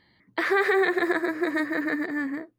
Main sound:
laughter